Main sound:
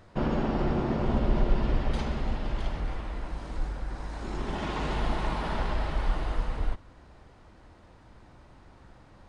jackhammer